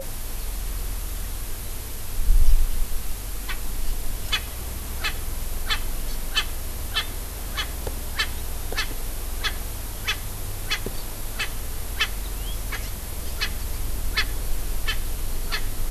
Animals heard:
Erckel's Francolin, Hawaii Amakihi, House Finch